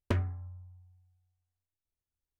Doumbek Doum1
Recording of my personal Doumbek 12”x20” goblet hand drum, manufactured by Mid-East Percussion, it has an aluminum shell, and I installed a goat-skin head. Recording captured by X/Y orientation stereo overhead PZM microphones. I have captured individual articulations including: doum (center resonant hit), tek (rim with non-dominant hand), ka (rim with dominant hand), mute (center stopped with cupped hand), slap (flat of hand), etcetera. In addition I have included some basic rhythm loops which can be mixed and matched to create a simple percussion backing part. Feedback on the samples is welcome; use and enjoy!
African, Darabuka, Djembe, Doumbec, drum, dumbek, Egyptian, hand, Middle-East, percussion, Silk-Road, stereo, Tombek